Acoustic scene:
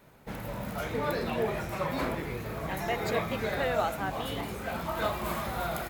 restaurant